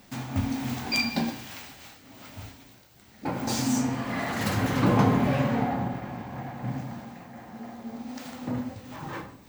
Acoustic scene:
elevator